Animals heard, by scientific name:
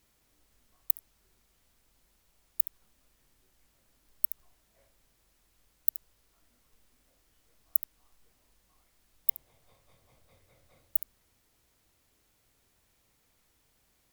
Leptophyes laticauda